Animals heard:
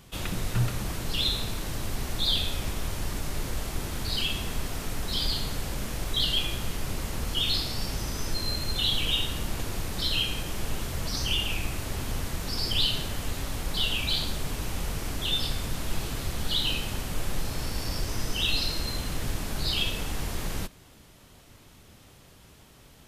Black-throated Green Warbler, Red-eyed Vireo